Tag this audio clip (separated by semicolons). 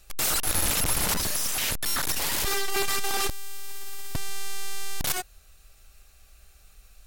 glitch; lo-fi; loud; noise